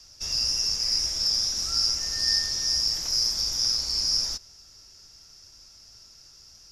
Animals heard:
Gray Antbird, Little Tinamou, Thrush-like Wren, White-throated Toucan